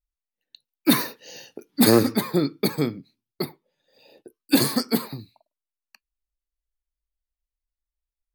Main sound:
cough